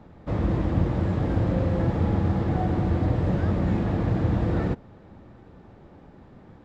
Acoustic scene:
park